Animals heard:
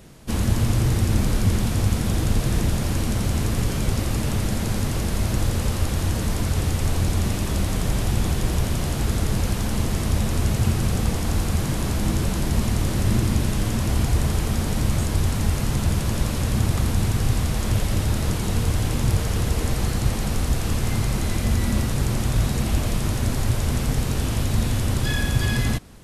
Blue Jay